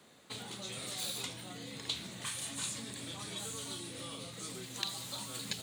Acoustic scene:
crowded indoor